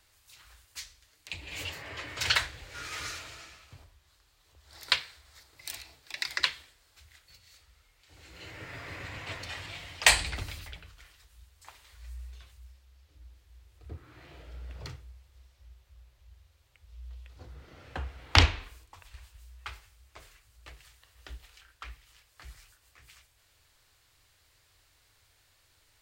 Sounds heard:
footsteps, wardrobe drawer open close